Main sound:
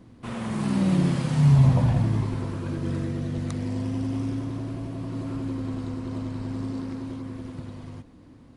car